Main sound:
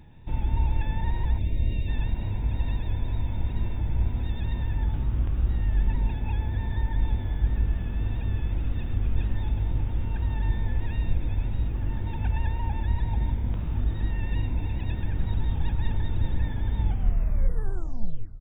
mosquito